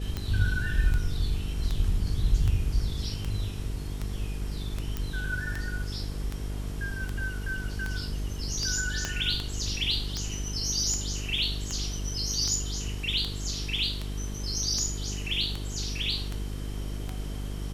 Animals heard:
Cabanis's Wren, Long-tailed Manakin, Rufous-breasted Wren